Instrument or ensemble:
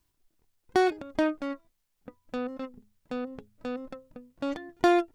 acoustic guitar